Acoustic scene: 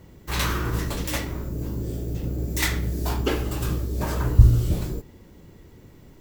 elevator